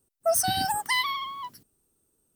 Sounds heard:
female singing, human voice, singing